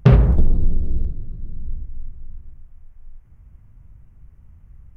Two big hits on a tom. Sorry, I forgot to mention, this is yet ANOTHER sample made with teleport8's fantastic drum set!